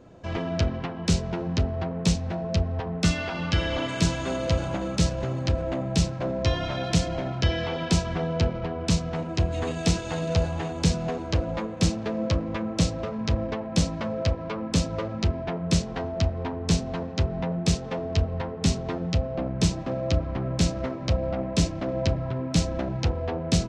Tecno pop base and guitar 2.
Synths:Ableton live,Silenth1,Kontakt.
rhythm, track, electric, original, synth-bass, pop, metal, loop, clean, chord, Tecno, quantized